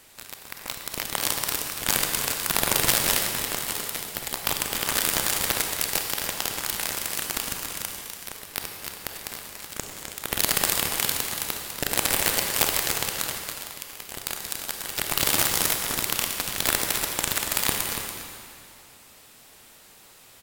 Electrified granules v2
Synthesized granular noise.
charge, crack, current, dots, electric, electricity, Granules, itching, noise, particles, spark, tesla, voltage, volts